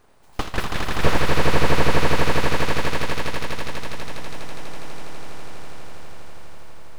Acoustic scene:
kitchen